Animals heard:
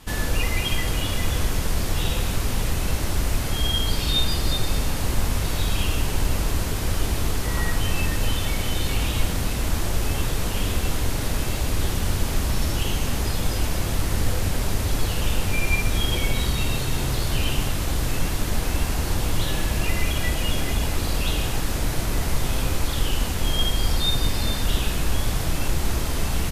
Hermit Thrush, Red-breasted Nuthatch, Red-eyed Vireo